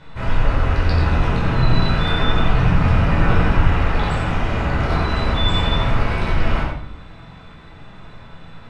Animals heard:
Black-capped Chickadee